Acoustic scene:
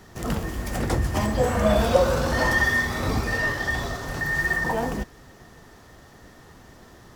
subway